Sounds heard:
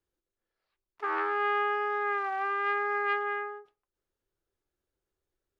trumpet, brass instrument, musical instrument, music